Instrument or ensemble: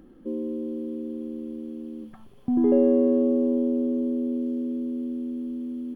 electric guitar